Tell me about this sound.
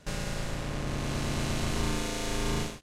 Patching with eurorack analog modular synth. No external effect or computers used here.